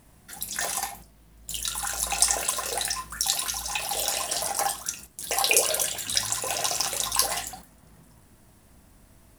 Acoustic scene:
restroom